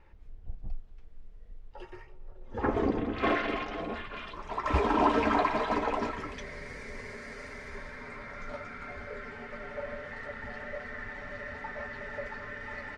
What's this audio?
Toilet Flushing
Flushing my toilet
bathroom, flush, flushing, restroom, toilet